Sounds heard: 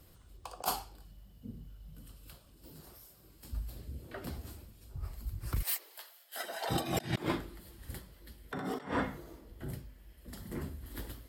cutlery dishes, footsteps, light switch